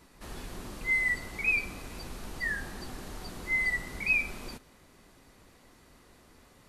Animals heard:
Yellow-backed Oriole